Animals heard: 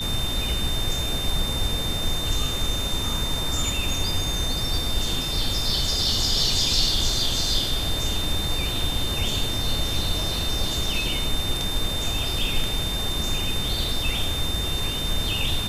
Brown Creeper, Eastern Wood pewee, Ovenbird, Red-eyed Vireo